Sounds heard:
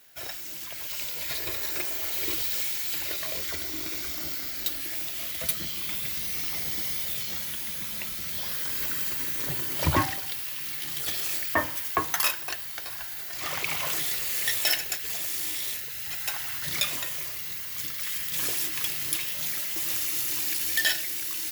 cutlery dishes, running water